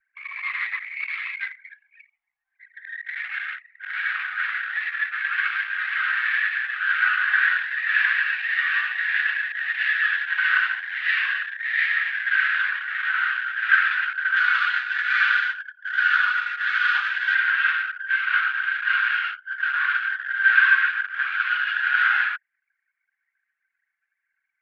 240731 the-semen-incident creepy-breathing Cleaned
I took the_semen_incident's file "creepy_breathing" and removed a bunch of noise from it.
breathing, ghostly, evp, creepy, ghost, whistling, lo-fi, wind, spooky